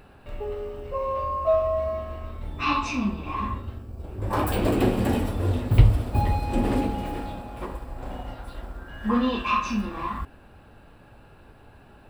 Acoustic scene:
elevator